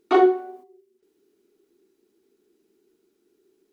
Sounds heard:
bowed string instrument, musical instrument, music